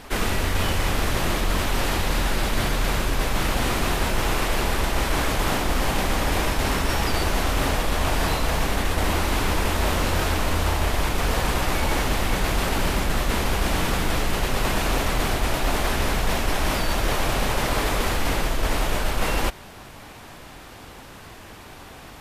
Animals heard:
American Robin, Black-throated Green Warbler